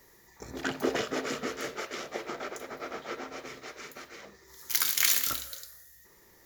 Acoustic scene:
restroom